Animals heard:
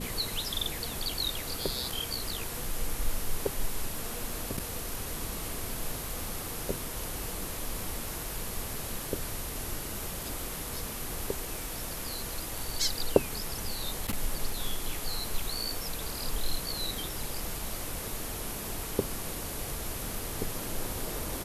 Eurasian Skylark, Hawaii Amakihi